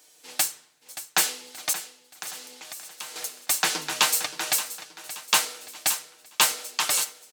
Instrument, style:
drum kit, funk